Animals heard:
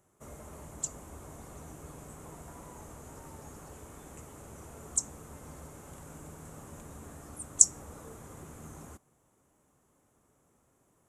Rufous-capped Warbler